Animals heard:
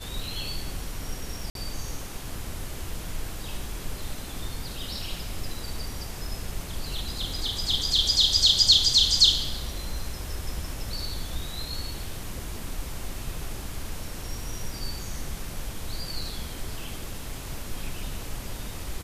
Black-throated Green Warbler, Eastern Wood pewee, Ovenbird, Red-eyed Vireo, Winter Wren